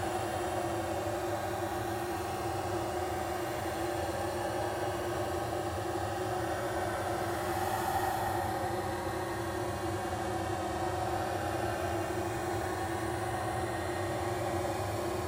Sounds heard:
coffee machine